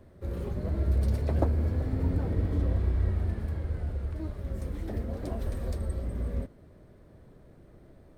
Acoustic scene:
bus